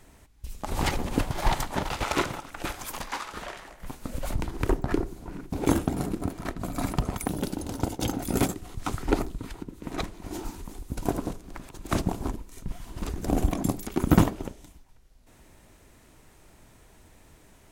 Bag stuff
Recored by Sony dictaphone. Searching for something in your bag.
bag, by, dictaphone, Recored, Searching, something, Sony, your